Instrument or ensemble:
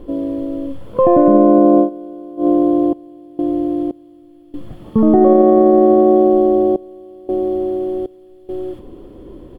electric guitar